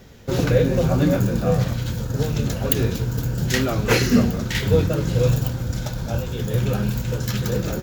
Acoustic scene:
crowded indoor